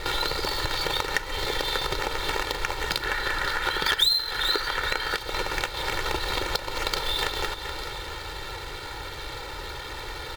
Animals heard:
Iiwi